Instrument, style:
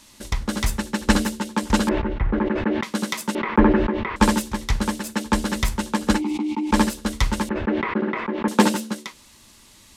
drum kit, latin